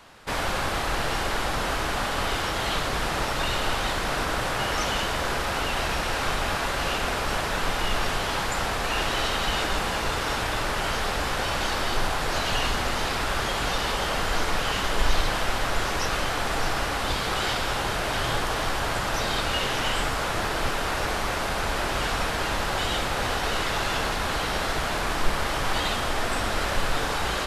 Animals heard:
Crimson-fronted Parakeet